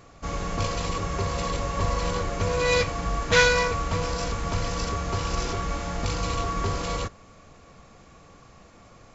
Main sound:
slide rail